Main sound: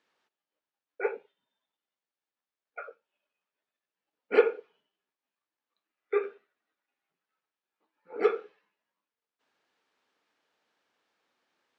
sigh